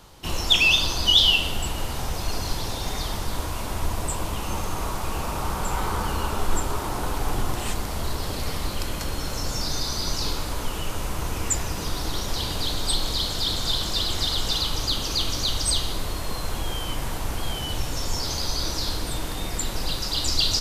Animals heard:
American Robin, Black-capped Chickadee, Blue Jay, Chestnut-sided Warbler, Eastern Wood pewee, Mourning Warbler, Ovenbird, Scarlet Tanager